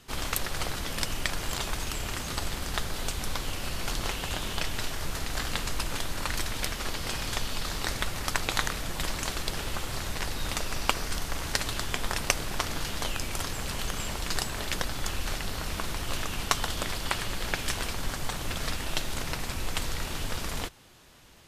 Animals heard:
Black-throated Blue Warbler, Blackburnian Warbler